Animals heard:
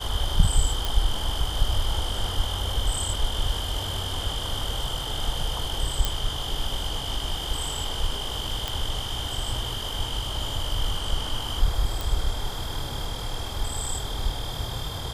Cedar Waxwing